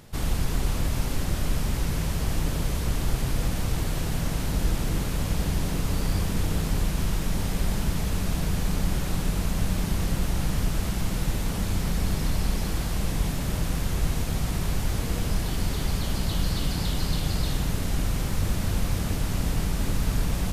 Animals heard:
Black-throated Green Warbler, Ovenbird, Yellow-rumped Warbler